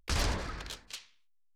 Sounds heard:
gunshot and gunfire, explosion